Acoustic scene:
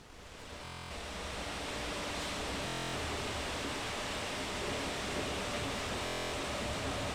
bus